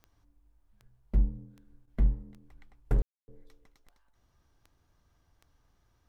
Bassy Tire Hit
Stomping on a large tire in boots
kick, hard